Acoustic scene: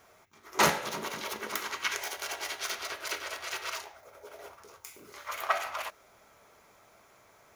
restroom